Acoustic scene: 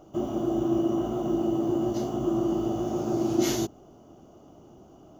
bus